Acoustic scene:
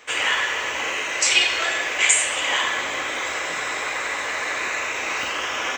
subway